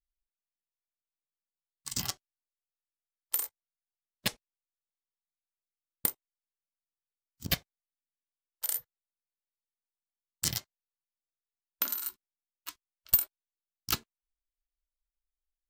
Münzen - Münze legen und aufheben, Steinboden
Putting down a coin onto a stone floor, picking up a coin from a stone floor
putting-down, picking-up, coin, field-recording, floor